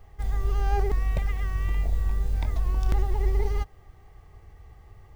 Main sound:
mosquito